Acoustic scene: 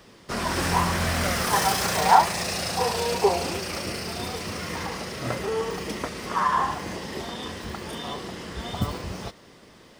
residential area